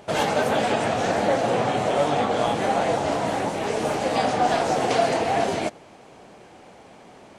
Audience is coming to the theatre
People are coming to theatrePeople are coming to medium theare, to auditorium, from foyer and waiting for the performanceRecorded with MD and Sony mic, above the people
audience, auditorium, crowd, czech, foyer, laugh, murmur, prague, theatre